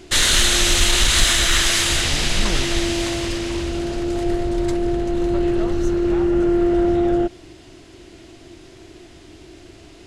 noise of metal scraps being piled on the docks of the Seville harbor. Shure WL183 capsules, Fel preamp, Olympus LS10 recorder. Recorded in the port of Seville during the filming of the documentary 'El caracol y el laberinto' (The Snail and the labyrinth), directed by Wilson Osorio for Minimal Films. Thanks are due to the port authority for permission to access the site to record, and in particular to the friendly crane operator